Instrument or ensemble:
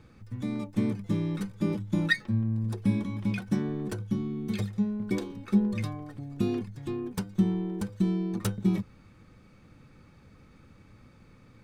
acoustic guitar